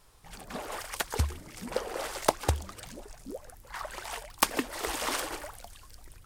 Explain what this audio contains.
lake swimming
Recording of my wife swimming in the Jezioro Dobczyckie - lake on the south of Poland during the August of 2016.
Some distant human voices, dog barking present in a few places.
mic: Rode NTG 3 in Rode Blimpc
recorder: Roland R26
gurgle, liquid, movement, pool, raw, splash, splashing, swim, swimming, vivid, water